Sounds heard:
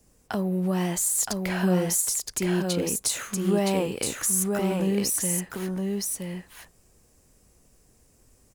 female speech and woman speaking, speech, human voice